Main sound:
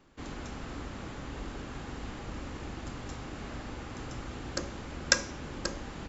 valve